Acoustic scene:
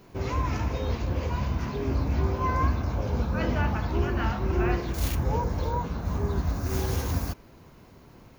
park